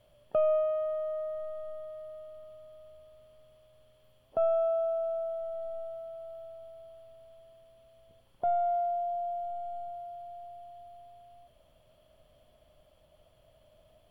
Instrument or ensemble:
electric guitar